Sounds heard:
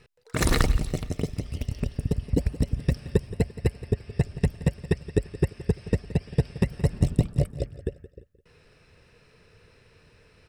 gurgling, water